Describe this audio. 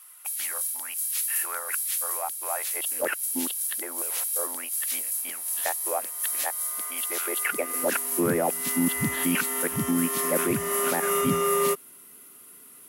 Loop 3- BrainFluid
percussion-loop, beat, rhythm, loop